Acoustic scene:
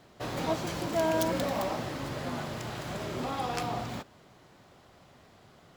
street